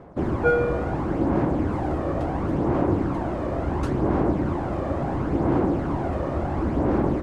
Aircraft (747-400), Interior, Midflight
747-400 passenger jet, interior, midflight.
Recorded on Tascam DR-40.